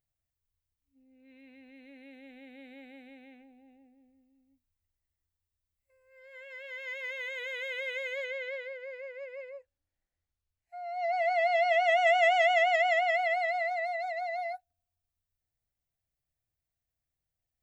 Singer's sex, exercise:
female, long tones